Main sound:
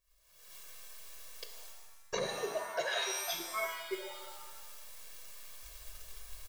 cough